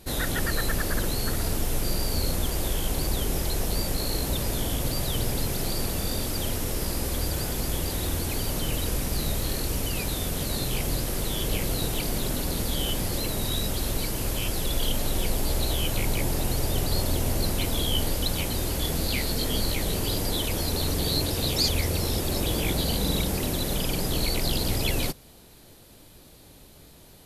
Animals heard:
Erckel's Francolin, Eurasian Skylark, Hawaii Amakihi